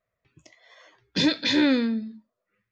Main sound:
throat clearing